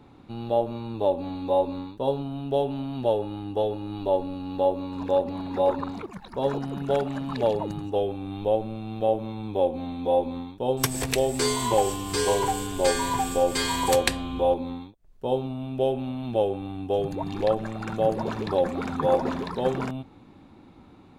Sick beat!
A sick beat.